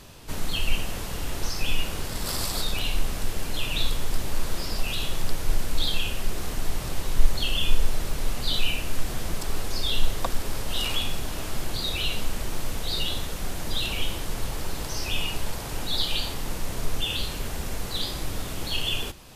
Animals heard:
Red-eyed Vireo